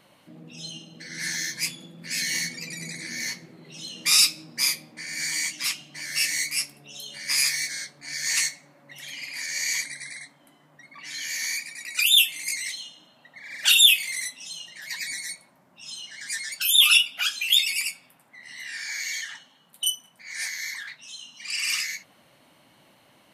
Feeding Frenzy
A couple of Rainbow Lorikeet Parrots chirping happily over food (black sunflower seeds). Neutral Bay, Sydney, New South Wales, Australia, 17/04/2017, 16:57.
Australian, Seeds, Chirping, Lorikeet, Frenzy, Chirp, Parrot, Seed, Sunflower-Seeds, Lorikeets, Winged, Tweet, Parrots, Eating, Rainbow, Birds, Bird, Tweeting, Food, Rainbow-Lorikeet, Australia, Wings